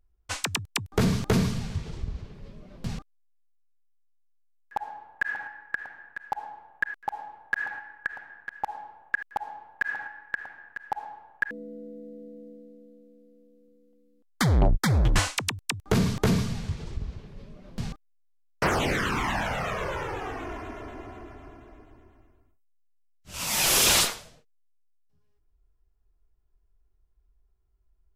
a journey through space, alien encounter included.